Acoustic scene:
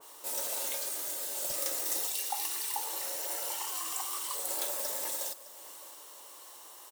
kitchen